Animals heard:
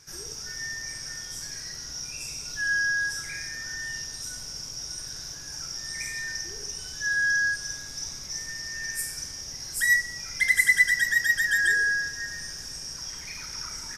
Amazonian Motmot, Black-faced Antthrush, Bluish-fronted Jacamar, Hauxwell's Thrush, Thrush-like Wren, White-throated Toucan